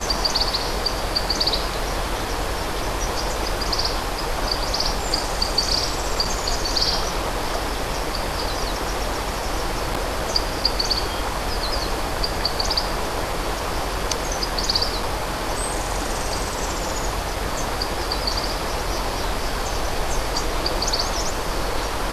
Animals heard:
Cabanis's Wren